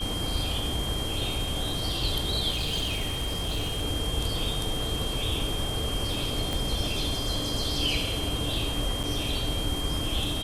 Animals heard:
Ovenbird, Red-eyed Vireo, Veery